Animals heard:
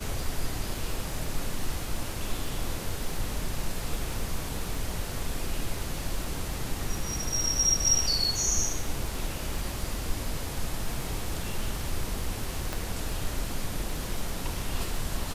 Black-throated Green Warbler, Red-eyed Vireo